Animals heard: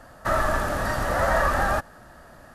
Canada Goose